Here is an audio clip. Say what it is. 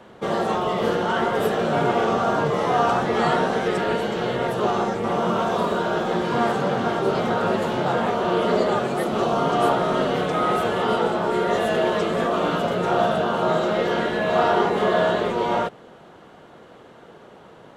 Buddhist Monks calling to prayer
At Labrang Monastery, in Xiahe, Northeast of Amdo province, in Tibet -after the Chinese occupation, the town, Xiahe, is now part of Gansu province-, at least 200 Buddhist monks make the call to prayer. You will hear around minute 1, and then after two more minutes, a particular howling. Because this is a ceremony open to the public, there are some voices around, mostly Mandarin speakers. Recorded in March 2017.
Asia, Buddha, Buddhism, Buddhist, Chant, China, Labrang, Monastery, monk, Monks, Religious, Tibet, Tibetan, Xiahe